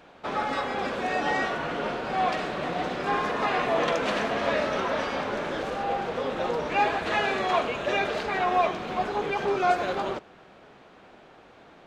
I'm in the Olympic Stadium in Amsterdam, amongst Romanian supporters yelling encouragement to their soccerteam. You can hear the ball getting kicked. There is a near-goal (ooohhhh!) and an unintelligible announcement over the tannoys.